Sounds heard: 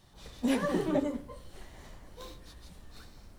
laughter, human voice